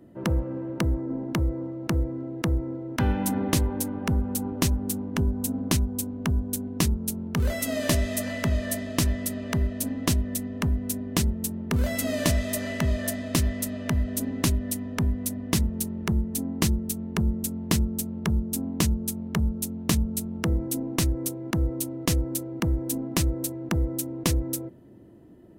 ARTE ELECTRONICO -110 LOOP
synths: Ableton live,komtakt,Silenth1,Reason-
club, bass, electro, house, techno, dance, original, track, electronic, bounce, effect, loop, rave, piano, sound, trance, voice, ambient, music